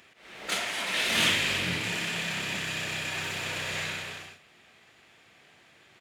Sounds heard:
engine starting, engine